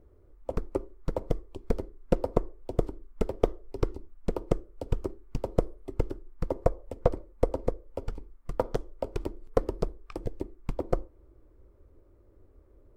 SFX - Horse - Trot
Sound of trotting horse made with cups on soft pad in old-fashioned radio show style